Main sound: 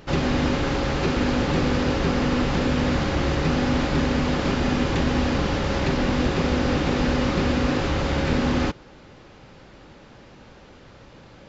slide rail